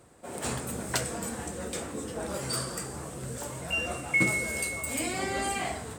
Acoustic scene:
restaurant